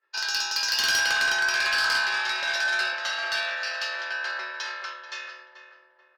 Metal object ringing
brush, hits, objects, random, scrapes, taps, thumps, variable